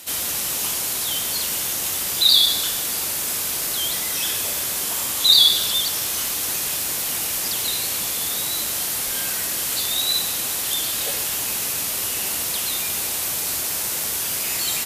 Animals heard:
Blue-headed Vireo, Cedar Waxwing, Eastern Wood pewee, Red-eyed Vireo